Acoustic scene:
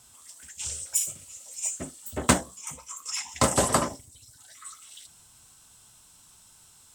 kitchen